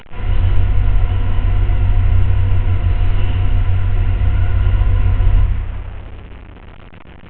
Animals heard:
Red Crossbill, Red-eyed Vireo, Wild Turkey